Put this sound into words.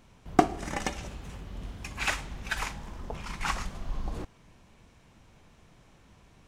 On a construction site someone is using a shovel to mix sand with
cement, scraping the shovel on a concrete floor. Unprocessed field
recording.
construction, environmental-sounds-research, field-recording, scrape, scraping, shovel